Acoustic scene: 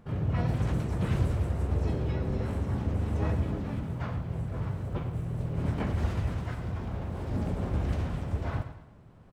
bus